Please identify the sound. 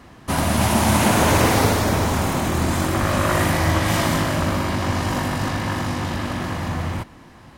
Recording of a road side with light traffic ambiance.
car, ambience, bus, road, cars, street